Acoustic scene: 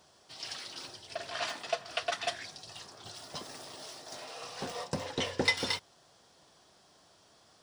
kitchen